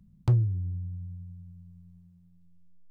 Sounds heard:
tabla, drum, percussion, musical instrument, music